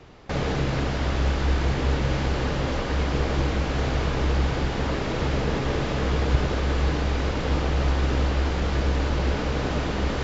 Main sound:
fan